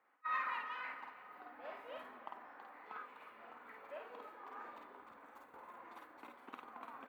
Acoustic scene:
park